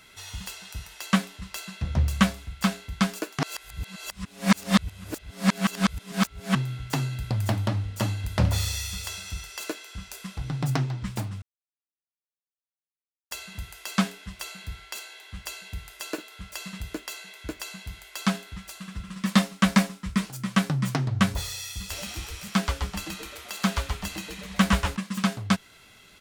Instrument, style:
drum kit, latin